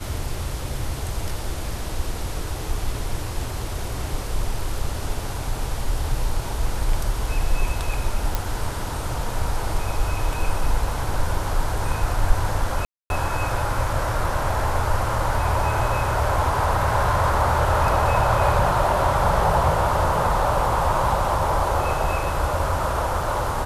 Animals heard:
Tufted Titmouse